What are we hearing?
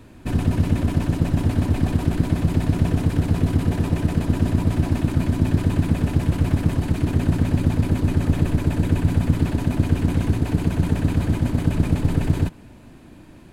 Kalastusvene, ajoa / Fishing boat running, wooden, 1-cylinder Wickström marine engine. Start and run, rec near the motor.
Puinen vene, keskimoottori Wickström, 1-sylinterinen. Käynnistys, tasaista ajoa mukana veneessä lähellä moottoria, putputusta.
Paikka/Place: Suomi / Finland / Kemiönsaari, Rosala
Aika/Date: 12.07.1990
Kalastus, Finnish-Broadcasting-Company, Soundfx, Vene, Finland, Boating, Vesiliikenne, Yleisradio, Yle, Fishing, Tehosteet, Field-Recording, Veneily, Boat